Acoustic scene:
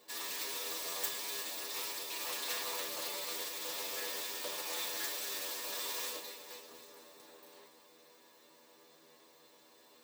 kitchen